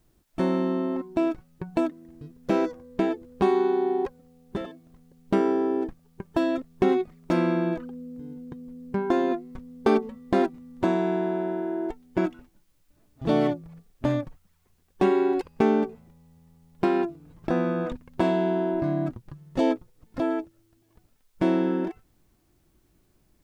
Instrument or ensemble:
acoustic guitar